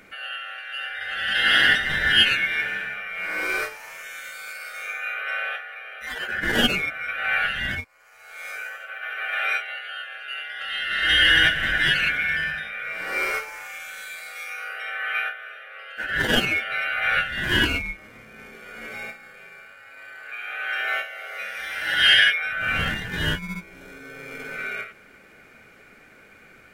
Bells echoing in the dark recesses of a sticky ear cavern.